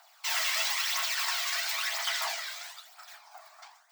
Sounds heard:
toilet flushing